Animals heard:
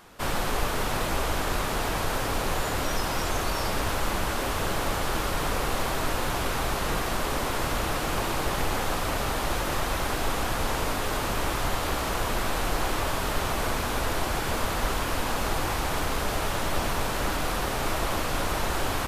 Brown Creeper